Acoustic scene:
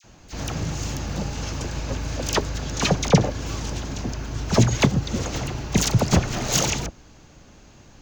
car